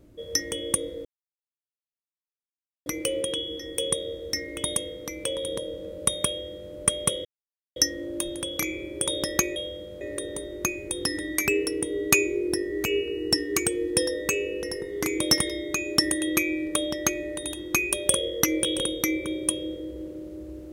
baby bell rattle 03
A baby bell/rattle. Recorded using a Zoom H4 on 12 June 2012 in Cluj-Napoca, Romania. High-pass filtered.
rattle, toddler, toy, baby, child, bell